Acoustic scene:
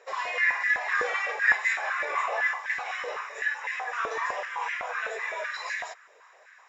crowded indoor